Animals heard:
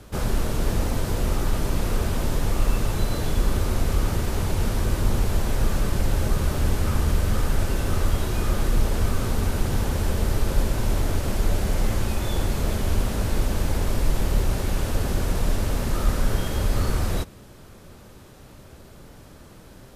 American Crow, Hermit Thrush